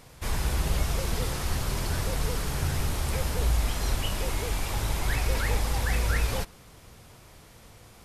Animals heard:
Slate-colored Boubou